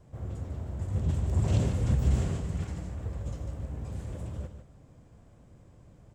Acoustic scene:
bus